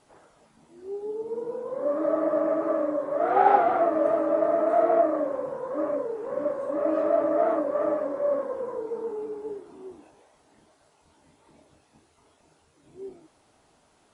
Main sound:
wind